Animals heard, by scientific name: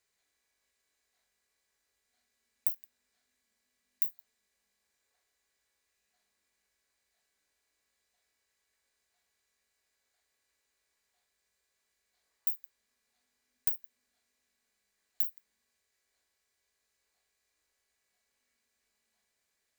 Isophya lemnotica